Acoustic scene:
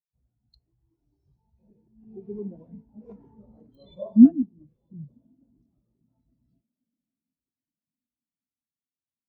restaurant